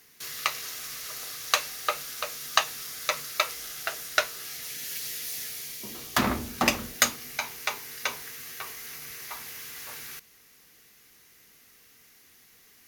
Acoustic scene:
kitchen